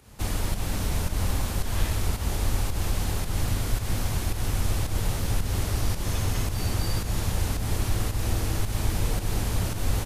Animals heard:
Black-throated Green Warbler